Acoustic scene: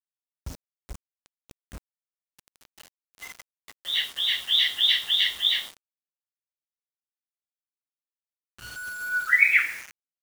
park